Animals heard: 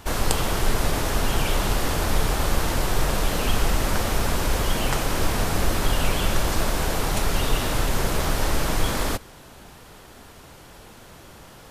Red-eyed Vireo